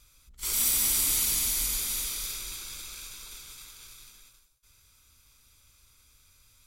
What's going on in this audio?
Sonido de un aerosol
Sound of a spray/aerosol